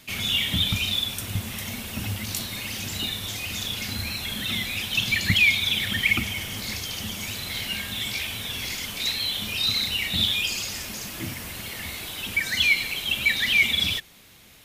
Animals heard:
White-browed Robin-Chat